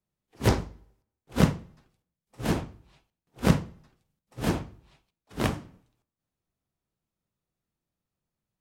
WHOOSH (multiple)
Need an airy, whoosh-y sound? No? Well, here these are, anyway.